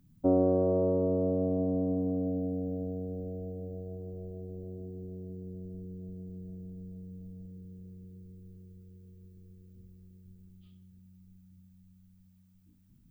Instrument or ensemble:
folk harp